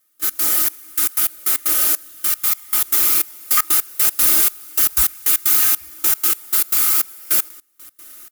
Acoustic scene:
restroom